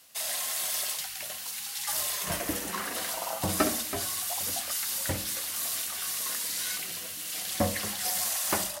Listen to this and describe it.
Washing dishes.
Thank you!